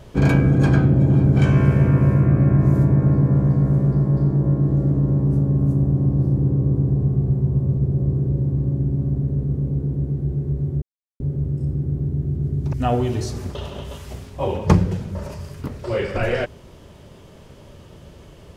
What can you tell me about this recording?
Rösler pianino strings effects
string, pianino, action